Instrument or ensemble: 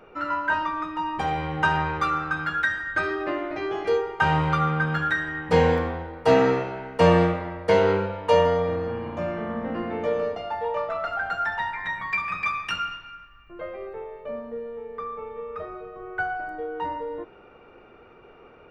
solo piano